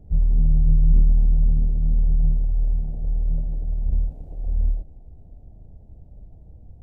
cymbal lo06
A few very strange tracks, from a down-pitched cymbal.
ambience, cymbal, horror, low, noise, processed, scream